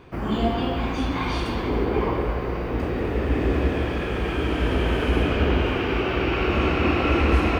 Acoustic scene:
subway station